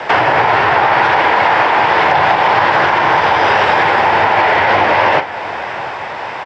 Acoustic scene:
street